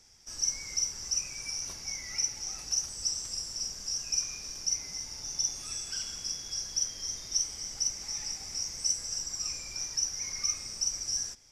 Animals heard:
Amazonian Grosbeak, Hauxwell's Thrush, Little Tinamou, Plumbeous Antbird, Red-bellied Macaw, Ruddy Pigeon, Thrush-like Wren